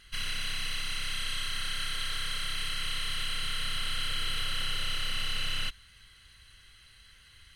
electromagnetic scan of a main railway close to the Dortmund TV tower.
high frequencies modulating and occasionally switching plus deeper tones at 200 Hz and lower.
recorded in Dortmund at the workshop "demons in the aether" about using electromagnetic phenomena in art. 9. - 11.